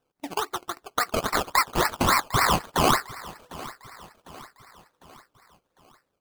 DJ Carl West giving us his best monkey impersonation. Captured with a Lawson L251 through Millennia Media Origin preamp.